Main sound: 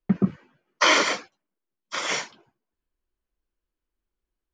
sniff